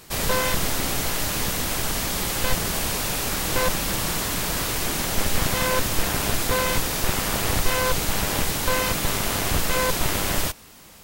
The noisy soundcard on my laptop at it's worst.